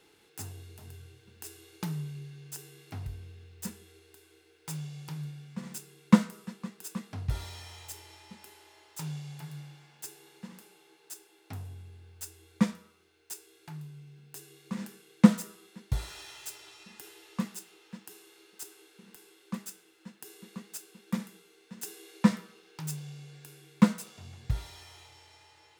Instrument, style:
drum kit, jazz